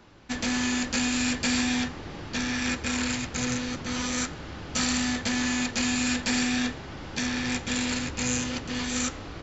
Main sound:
slide rail